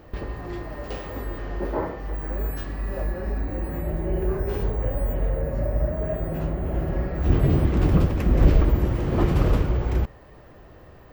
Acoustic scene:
bus